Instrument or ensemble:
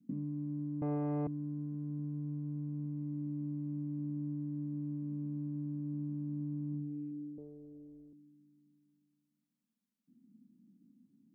cello